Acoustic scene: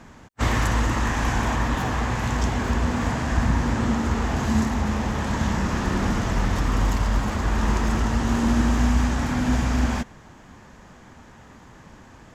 street